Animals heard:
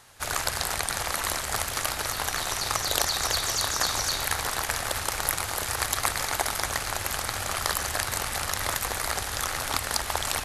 Ovenbird